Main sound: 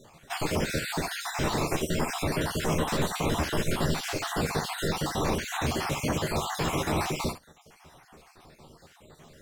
stream or river